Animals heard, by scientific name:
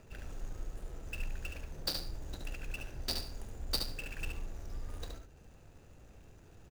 Dendropsophus nanus, Leptodactylus podicipinus, Physalaemus albonotatus